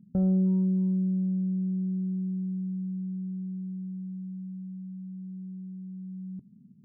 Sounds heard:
bass guitar, guitar, plucked string instrument, musical instrument, music